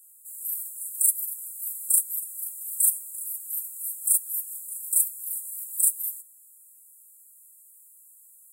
Ambient Wild Track - Cricket Chorus
A stereo recording of a cricket chorus in a field. Recorded during the late hours of the night.
night, chorus, track, crickets, ambience, wild